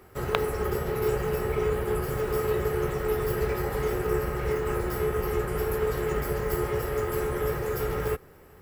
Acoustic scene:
restroom